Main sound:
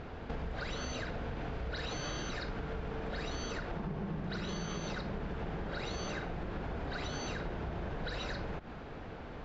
slide rail